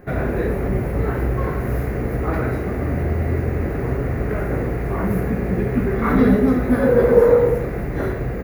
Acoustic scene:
crowded indoor